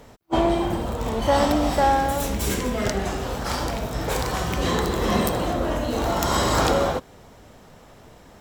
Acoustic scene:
restaurant